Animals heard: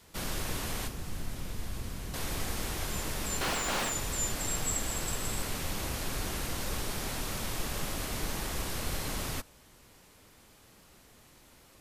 Golden-crowned Kinglet, Mountain Chickadee, White-headed Woodpecker